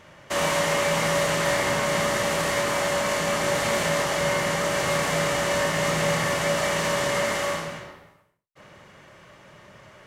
Machine Noise
Big heating machine in a high concrete room. Recorded in stereo with Rode NT4 with Zoom H4.
fan, pressure, grainy, machine, wind, noise, blowing, depressure, grain, concrete, heating, pipes, white-noise